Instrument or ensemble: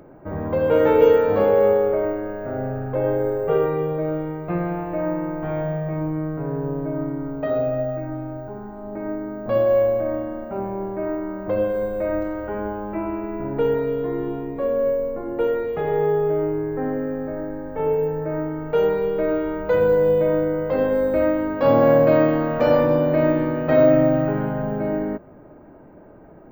solo piano